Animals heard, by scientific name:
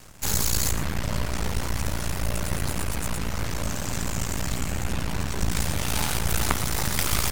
Chorthippus biguttulus